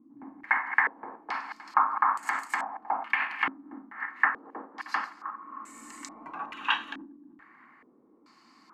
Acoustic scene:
kitchen